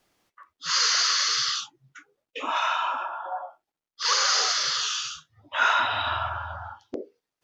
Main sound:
sniff